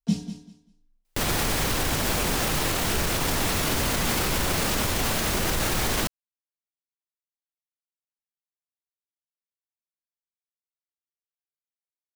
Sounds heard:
snare drum, drum, percussion, musical instrument, music